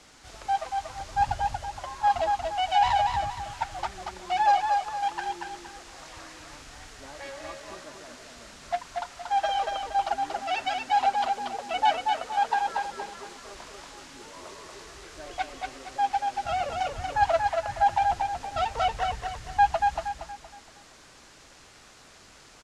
versi cigni
efx, cigno, foley, nature, sound, zoo, sounds, natura, versi